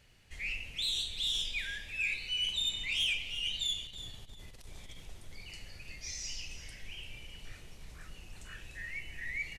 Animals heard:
Apapane, Chinese Hwamei, Hawaii Amakihi, Red-billed Leiothrix